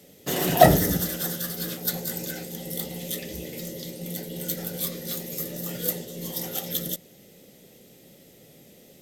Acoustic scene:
restroom